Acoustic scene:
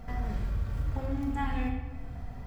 car